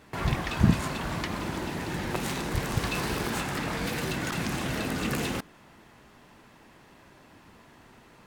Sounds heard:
wind